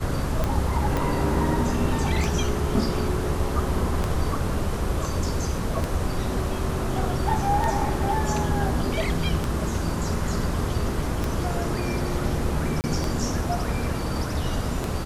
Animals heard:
Rufous-capped Warbler